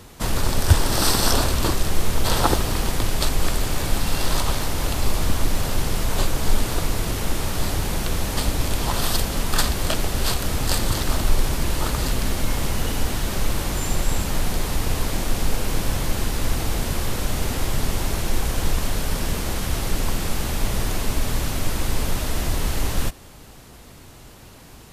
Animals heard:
Brown Creeper, Hermit Thrush